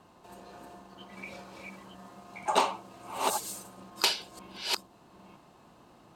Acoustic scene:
restroom